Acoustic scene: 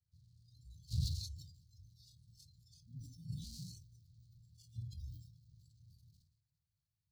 subway